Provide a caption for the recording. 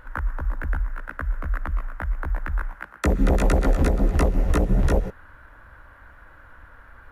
Pulsing Rhythm
A wobbly, echo-y sort of drumbeat. Made with Harmor and heavy post processing in FL Studio.